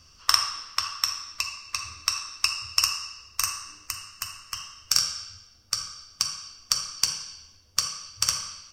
Pull up the clock.
Recorded with Zoom H1. Pulled up the old clock. Edited the recording in Sound Forge.